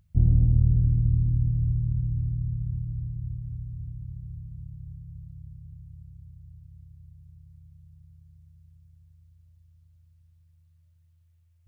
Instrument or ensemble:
bass drum